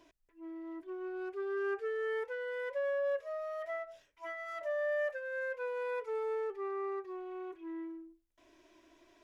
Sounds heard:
wind instrument and woodwind instrument, musical instrument, music